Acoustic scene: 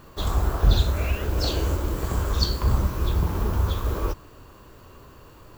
park